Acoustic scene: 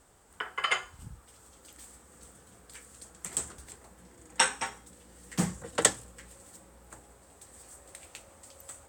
kitchen